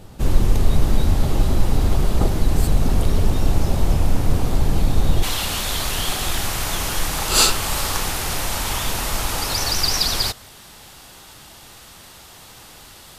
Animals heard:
Chestnut-sided Warbler, Indigo Bunting, Rose-breasted Grosbeak